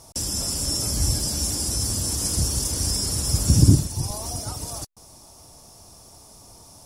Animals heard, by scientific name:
Thopha saccata